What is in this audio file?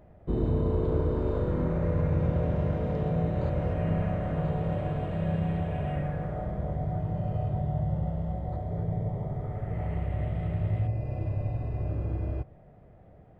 Ambient Space Noise 1 (30bpm 6m 24s)
Loopable, ambient noise, 6 mins 24 seconds long. Recorded at 30bpm in Ableton Live 10.
industrial, space, ambient